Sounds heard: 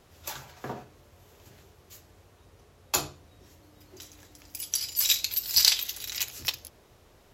footsteps, keychain, light switch